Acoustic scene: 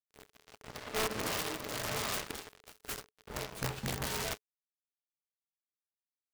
elevator